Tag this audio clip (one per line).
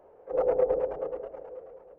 sound
audio
effext
beat
game
sfx
jungle
fx
pc
vicces